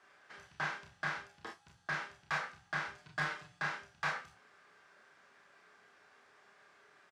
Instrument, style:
drum kit, punk